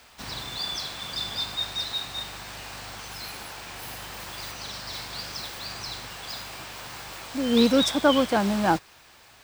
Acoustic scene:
park